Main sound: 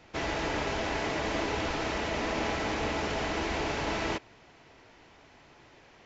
fan